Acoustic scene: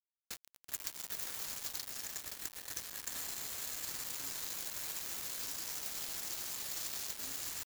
restroom